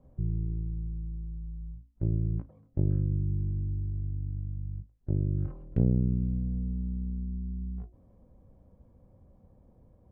Dark loops 051 bass dry version 1 80 bpm
80, 80bpm, bass, bpm, dark, loop, loops, piano